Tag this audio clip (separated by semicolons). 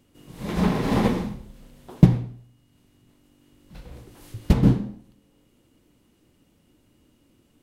Drag; Pull